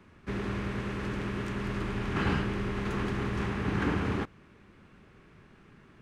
VEHMisc glass recycling truck 2022-07-04 TK SASSMKH8020
A glass recycling truck arrives, dumps a lot of glass into the truck, and then pulls away.
Microphones: Sennheiser MKH 8020 in SASS
Recorder: Zaxcom Maaxx